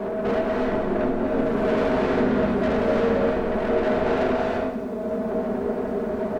AIR Lancaster By1
Clean Fly-by of the last working WWll Lancaster Bomber four engine propeller airplane
recorded over Toronto with Tascam DR100, Neuman KM150 stereo pair.
airplane, Bomber, Fly-by, four-engine, Lancaster, propeller, WWII